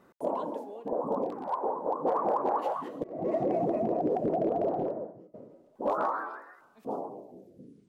Wobbly thundersheet effect.
effects, loud, round, rumble, sheet, sound, thunder, wobbly